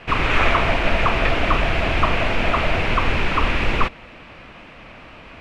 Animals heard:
Eastern Chipmunk, Yellow-bellied Sapsucker